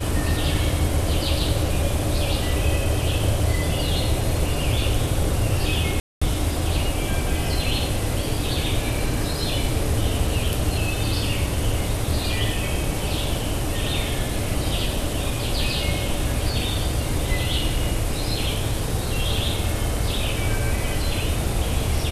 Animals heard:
Red-eyed Vireo, Wood Thrush